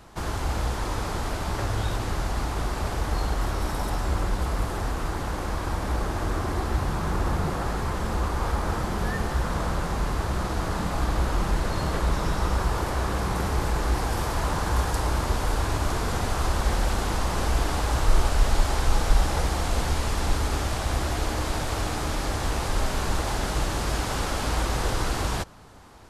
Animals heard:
Eastern Towhee, unidentified bird